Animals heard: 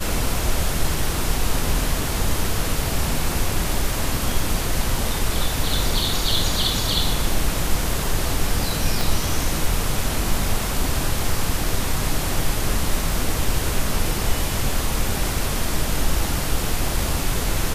Black-throated Blue Warbler, Hermit Thrush, Ovenbird